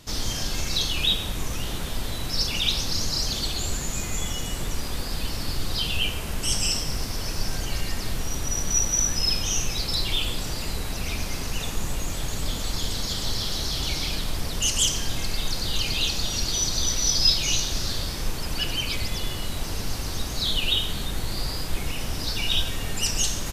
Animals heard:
American Robin, Black-and-white Warbler, Black-capped Chickadee, Black-throated Blue Warbler, Black-throated Green Warbler, Chestnut-sided Warbler, Mourning Warbler, Ovenbird, Red-eyed Vireo, Wood Thrush